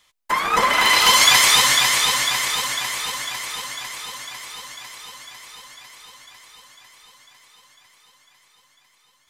shuniji sweep01
Recorded from Shuniji vst plugin. 2 octave C to C glide (white notes only)
jungle, sweep, Shuniji